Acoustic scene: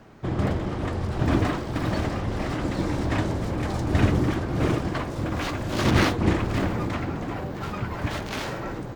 bus